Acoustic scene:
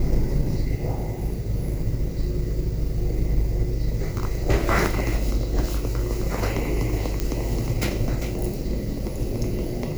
elevator